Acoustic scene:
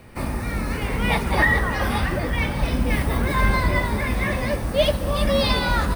park